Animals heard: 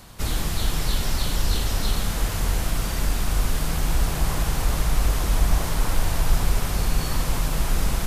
Black-throated Green Warbler, Golden-crowned Kinglet, Ovenbird